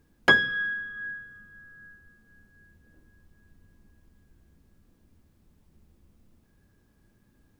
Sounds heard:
piano, keyboard (musical), musical instrument, music